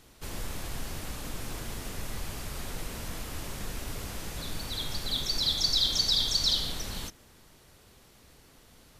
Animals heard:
Ovenbird